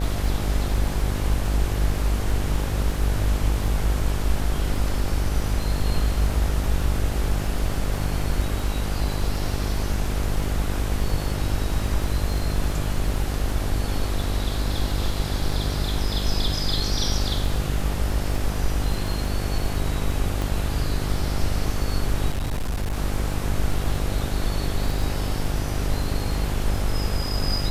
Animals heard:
Black-capped Chickadee, Black-throated Blue Warbler, Black-throated Green Warbler, Ovenbird